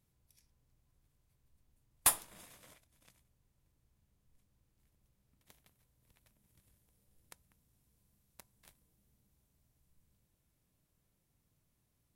MatchStrike Pop
Field recording of a single match being lit from a matchbook and its burning and sizzling after.
burn, matchbook